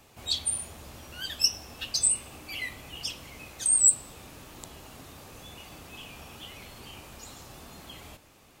I think it is a Wren, Robins in background.